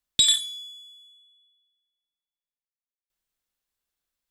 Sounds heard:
tools